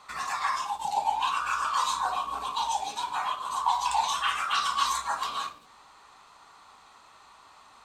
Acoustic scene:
restroom